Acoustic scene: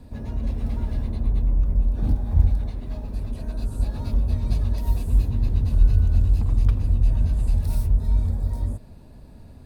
car